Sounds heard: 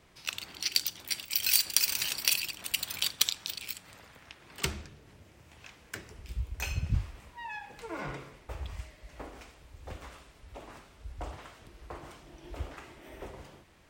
door open close, footsteps, keychain